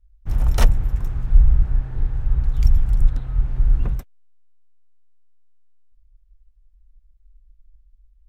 keys - car, unlocking door
Car keys, unlocking door.
car, keys, unlocking